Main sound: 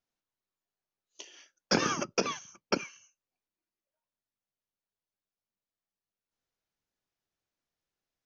cough